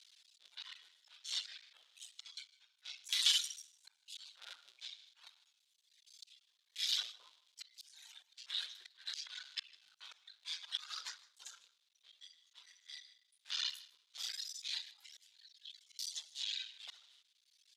ambience foley kitchen
foley, kitchen, ambience